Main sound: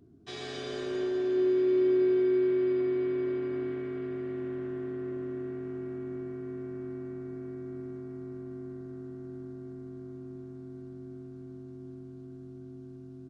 hiccup